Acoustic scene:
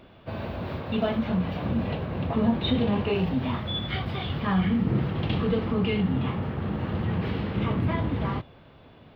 bus